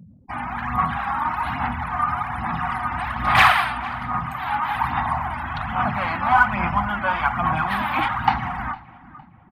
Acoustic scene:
restaurant